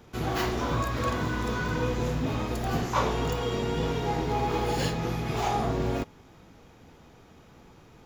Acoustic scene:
cafe